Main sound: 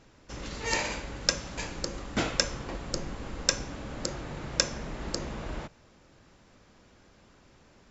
valve